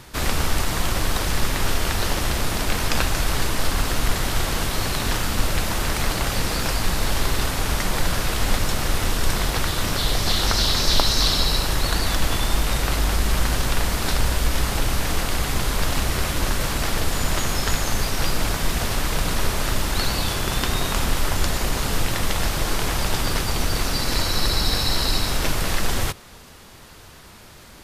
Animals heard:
Brown Creeper, Eastern Wood pewee, Ovenbird, Pine Warbler, Yellow-rumped Warbler